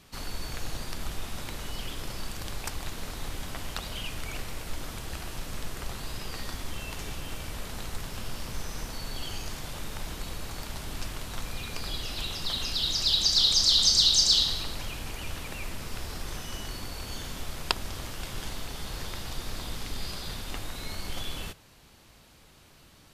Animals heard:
Black-throated Green Warbler, Eastern Wood pewee, Hermit Thrush, Ovenbird, Red-eyed Vireo